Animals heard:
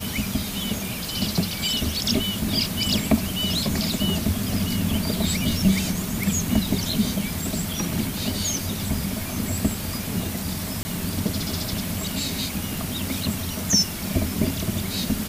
Mariqua Sunbird, Red-fronted Barbet